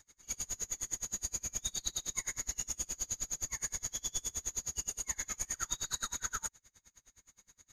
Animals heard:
Barred Forest-Falcon, Piratic Flycatcher, Thrush-like Wren